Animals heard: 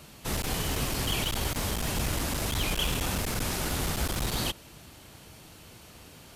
Red-eyed Vireo